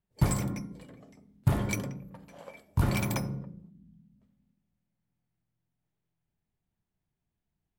For the 2021 production of Christmas Carol I created an enhance version of Marley knocking. The knock is enhanced with a piano note and a chain.